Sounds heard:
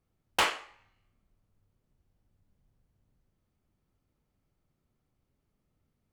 clapping, hands